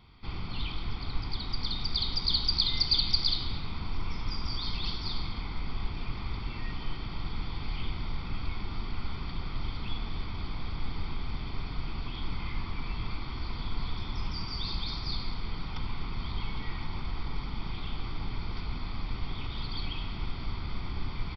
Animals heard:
Chestnut-sided Warbler, Ovenbird, Red-eyed Vireo, Wood Thrush